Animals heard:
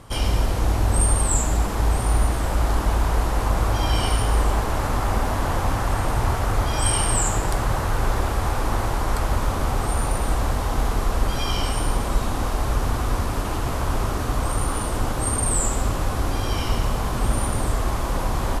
Blue Jay, unidentified bird